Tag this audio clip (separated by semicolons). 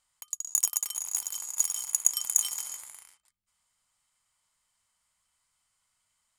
bowl; ceramic; ceramic-bowl; dish; drop; dropped; dropping; glass; glass-marble; marble; marbles